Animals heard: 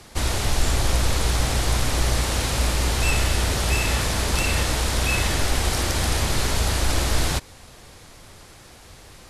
Yellow-bellied Sapsucker